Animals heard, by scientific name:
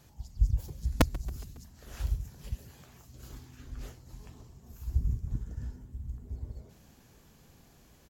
Gomphocerus sibiricus